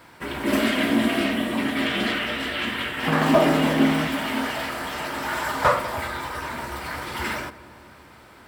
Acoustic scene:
restroom